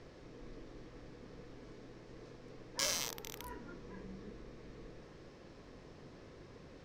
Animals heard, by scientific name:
Isophya longicaudata